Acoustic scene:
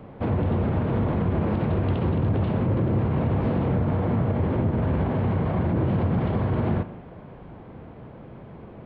bus